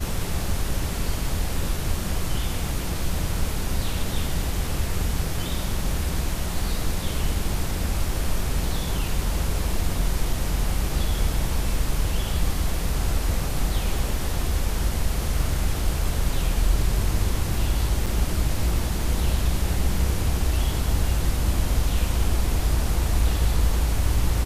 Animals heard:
Blue-headed Vireo